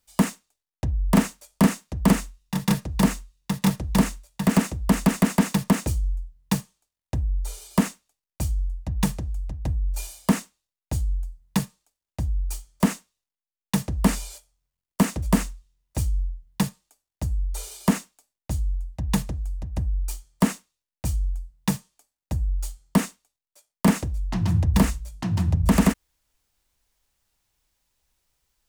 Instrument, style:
drum kit, funk